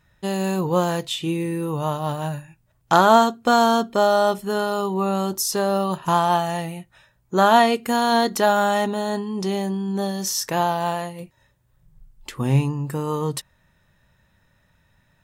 singing twinkle twinkle, Mr. moon
A female voice singing twinkle twinkle little star and Mr. Moon
voice, twinkle-twinkle-little-star, female, nursery-rhyme, singing, Mr-Moon